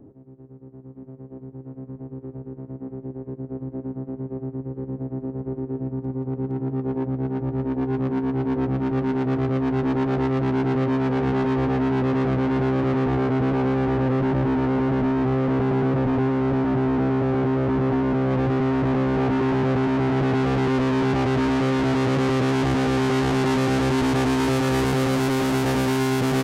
the tongue of dog number 7
space, wave, sounds, radio, SUN, future, star